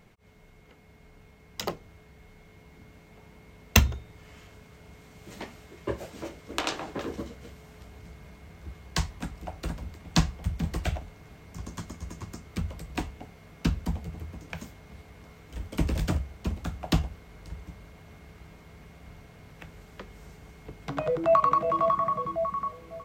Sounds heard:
keyboard typing, light switch, phone ringing